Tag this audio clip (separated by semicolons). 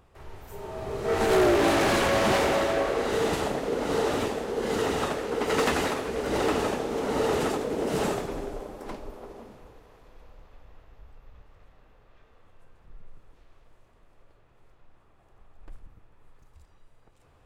freight; locomotive; railroad; train